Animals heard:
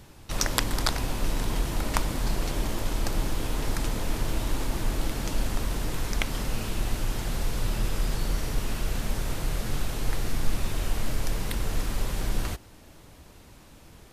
Black-throated Green Warbler